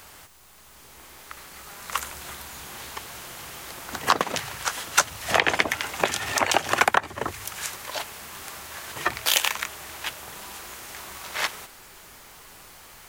Sorting Stones
A stereo field recording of sorting a pile of building stones to facing stone and fillers. Alternative title "Crap pile of stones". Rode NT-4 > FEL battery pre-amp > Zoom H2 line-in.